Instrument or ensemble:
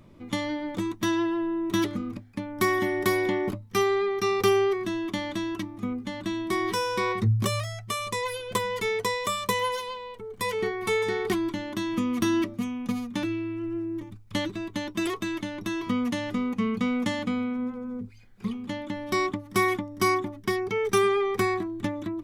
acoustic guitar